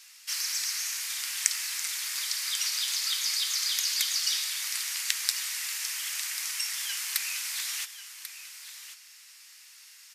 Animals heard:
Black-throated Blue Warbler, Ovenbird, Rose-breasted Grosbeak